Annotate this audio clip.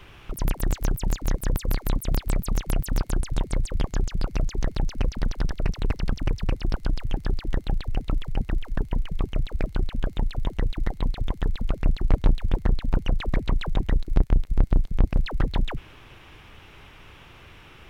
sounds created with modular synthesizer